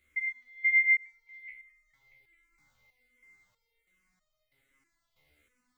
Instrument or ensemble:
tubular glockenspiel